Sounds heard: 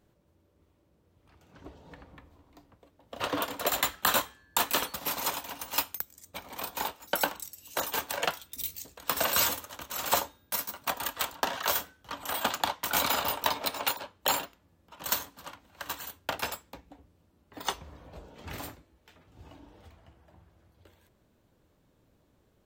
cutlery dishes, wardrobe drawer open close